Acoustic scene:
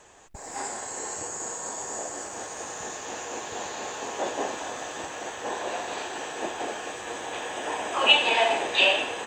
subway